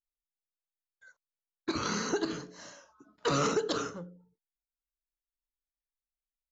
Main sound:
cough